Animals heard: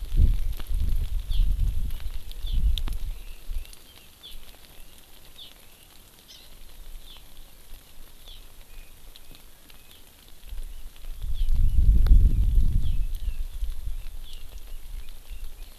Hawaii Amakihi, Red-billed Leiothrix